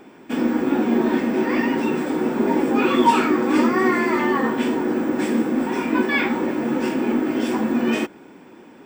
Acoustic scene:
park